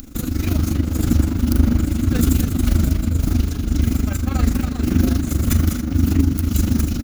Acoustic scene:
bus